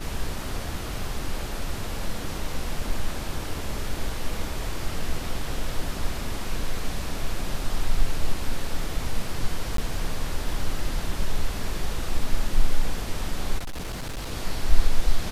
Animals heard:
Ovenbird